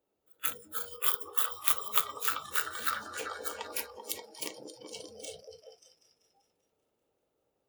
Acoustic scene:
restroom